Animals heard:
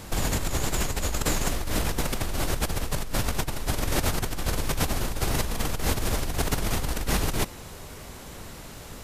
Black-and-white Warbler